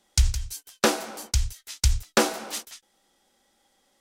3 of 3 variations on drum loop 090 bpm. created on ensoniq eps 16+ sampler.